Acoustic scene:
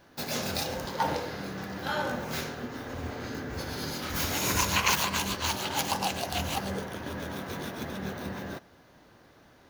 restroom